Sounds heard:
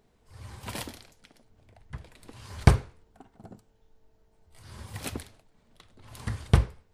drawer open or close, domestic sounds and home sounds